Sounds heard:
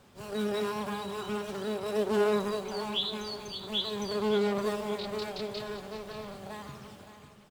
buzz, bird, insect, wild animals, animal